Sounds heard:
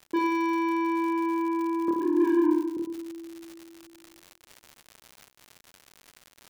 mallet percussion, percussion, musical instrument, music